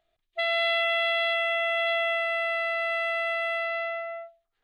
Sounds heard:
wind instrument and woodwind instrument, musical instrument, music